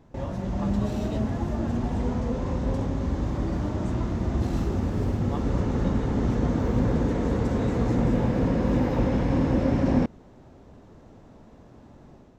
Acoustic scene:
subway